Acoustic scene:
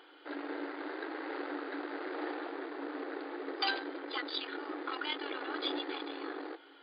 car